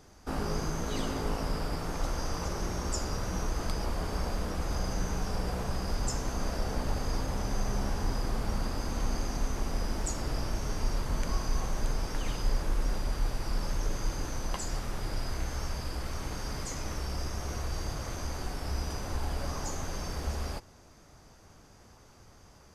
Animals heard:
Rufous-capped Warbler